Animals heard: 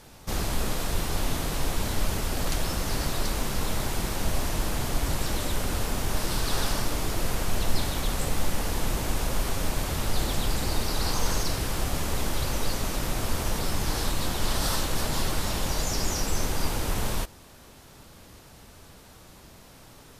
American Goldfinch, American Redstart, Magnolia Warbler, Northern Parula